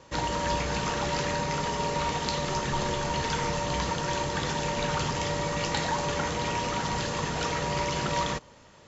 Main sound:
pump